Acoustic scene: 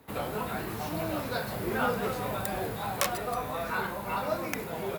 restaurant